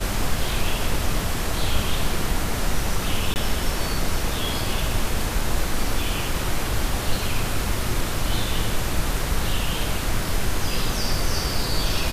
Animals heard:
Black-throated Green Warbler, Louisiana Waterthrush, Red-eyed Vireo